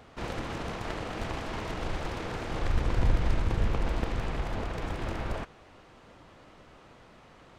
Generated Rain & Thunder
This sound was generated from pink noise only, using granular synthesis, filters, envelope shapers, delay and reverb.
thunder, wind, pink, ambience, granular, rain, noise